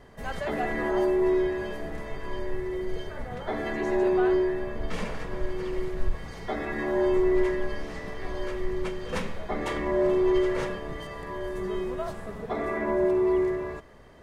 Zegar-Piekarska-20-Warszawa
Zegar z warszawskiej starówki przy ul. Piekarskiej 20
Warszawa, Kuranty, clock, bell, Zegar, time